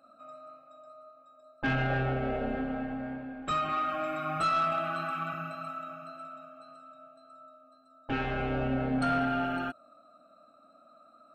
Suspense, Tension, Crescente
Som gravado no F.L Studio para cenas de suspense crescente.